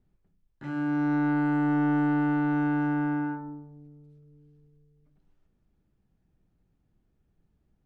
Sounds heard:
bowed string instrument, musical instrument, music